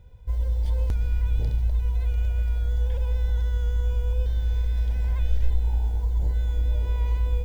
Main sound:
mosquito